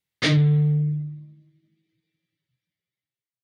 Dist Chr D oct pm
D (4th) string open, G (3rd) string, 7th fret. Down strum. Palm muted.
distorted-guitar, distorted